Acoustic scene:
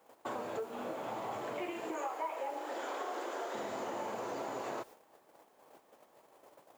subway station